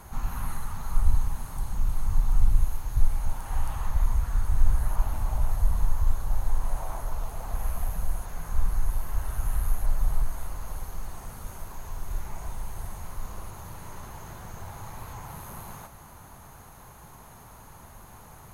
silentnight2frogonmic
More ambiance recorded with laptop and USB microphone. I set the microphone on top of a PVC tube sticking out of the ground on an empty lot in a mobile home park in Vero Beach to record the critters and passing traffic and walked away for a while. When I returned I grabbed the microphone and walked a few hundred feet back to a lit area and realized a large slimy tree frog had grabbed on to the microphone at sometime during the recording. I cannot determine what sounds if any were made by that frog but a full investigation is underway.
ambience, animals, atmosphere, field-recording, night